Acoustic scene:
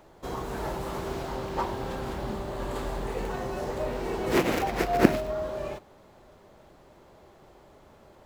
restaurant